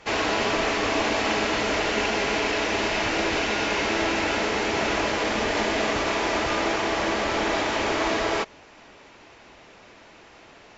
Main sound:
fan